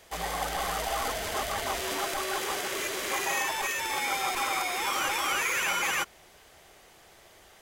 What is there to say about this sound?
radio am 02
Fully synthesized AM/shortwave abstract radio sounds. This is not recording, but track made with VST synthesizers and effects.
Sounds are abstract, there is no voice or meaningful transmission behind them. They recall overall atmosphere of shortwave radio.
shortwave, interference, radio-static, static, am-radio, radio, noise, am, radiostation